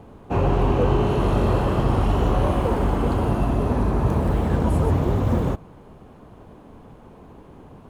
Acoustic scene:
street